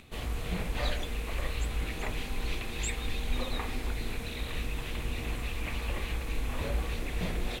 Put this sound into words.
Ambi - Oil welding in field cows birds - binaural stereo recording DPA4060 NAGRA SD - 2012 01 19 California N-E of Bakersfield
4060, California, DPA, NAGRA, Oil, SD, ambi, ambiance, binaural, birds, cows, field, stereo, welding